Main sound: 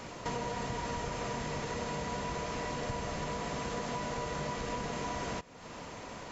fan